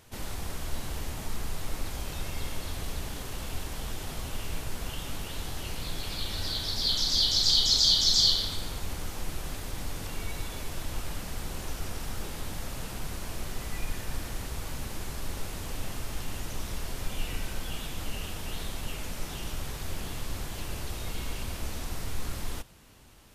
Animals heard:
Ovenbird, Scarlet Tanager, Wood Thrush